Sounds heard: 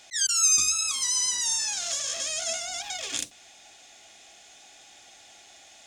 door, domestic sounds and home sounds